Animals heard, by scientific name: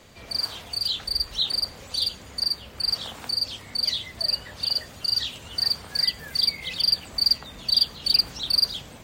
Gryllus campestris